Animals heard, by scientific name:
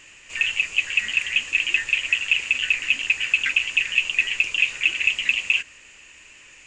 Leptodactylus latrans